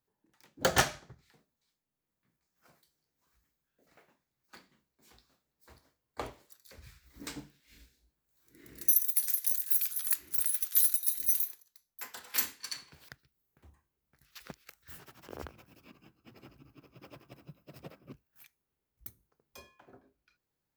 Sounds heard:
cutlery dishes, door open close, footsteps, keychain